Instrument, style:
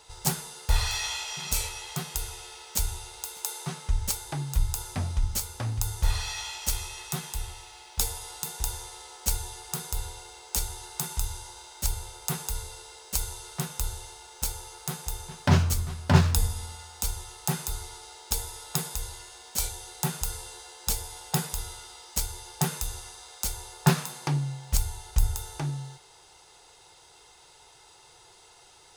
drum kit, jazz